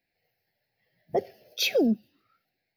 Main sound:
sneeze